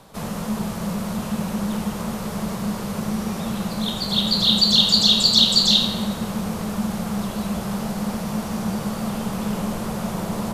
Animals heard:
Black-throated Green Warbler, Ovenbird